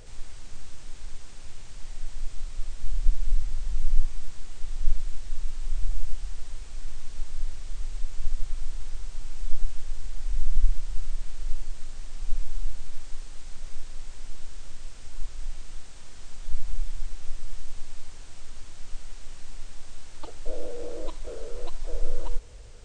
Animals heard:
Hawaiian Petrel